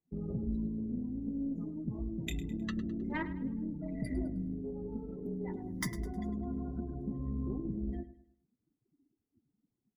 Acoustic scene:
crowded indoor